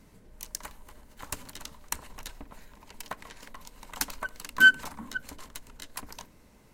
mySound GPSUK mini-table-football
A miniature game of table football being played
Galliard, Primary, School, squeaky, table-football, UK